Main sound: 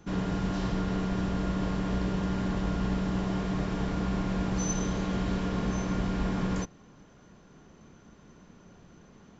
pump